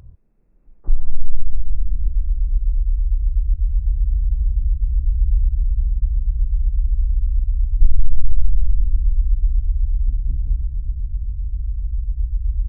Omnious Stressing ambient noise.
Ambient, Atmosphere, bassy, Creepy, film, Horror, Metallic, Static, Stress, stressing